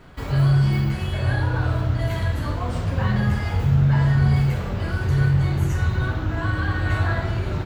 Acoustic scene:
cafe